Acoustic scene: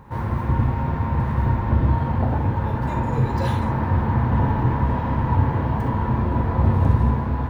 car